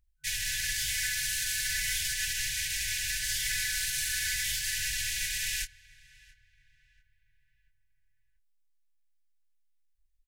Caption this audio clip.
multisampled Reese made with Massive+Cyanphase Vdist+various other stuff
distorted, hard, processed, reese